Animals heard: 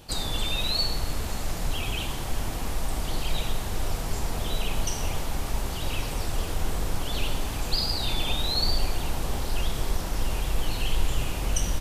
Eastern Wood pewee, Red-eyed Vireo, Rose-breasted Grosbeak